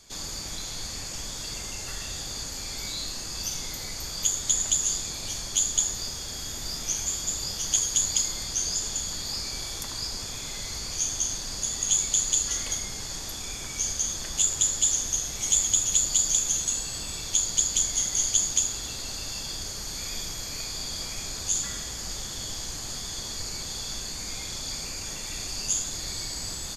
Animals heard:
Hauxwell's Thrush, unidentified bird